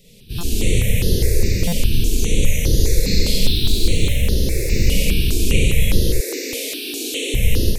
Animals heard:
American Robin, Black-and-white Warbler, Common Yellowthroat, Eastern Wood pewee